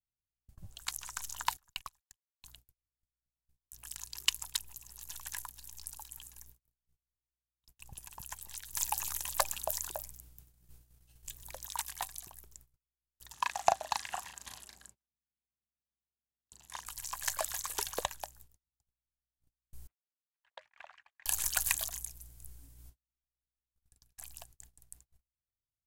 Jello Squish
Bowl of Jello being sloshed around. Raw audio recorded with Audio-Technica AT2035. No effects added.
squelch, water, mush, wet, slosh, liquid, shake, food, spurt, jello, squish, gross, gelatin, stir, squash, slimy, goo, mushy, splat